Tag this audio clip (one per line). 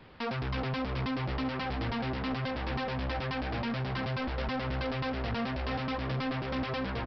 progression
synth
phase
140-bpm
bassline
techno
distorted
bass
sequence
trance
pad
beat
melody